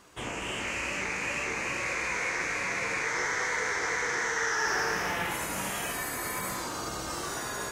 Science in a cave washing the walls with noise patterns.
science, sci-fi, sfx, electronic, synth, atonal, abstract, electric, sound-design, weird, sounddesign, effect, static, soundeffect, atmosphere, digital, noise, glitch, fx, wash, ambience